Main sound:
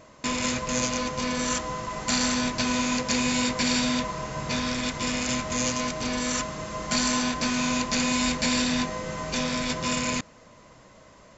slide rail